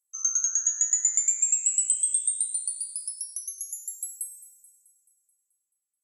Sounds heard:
wind chime, percussion, chime, bell, musical instrument, music